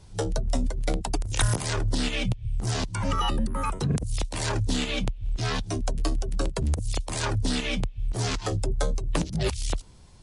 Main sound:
drums